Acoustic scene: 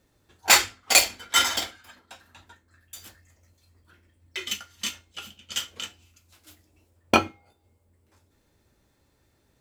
kitchen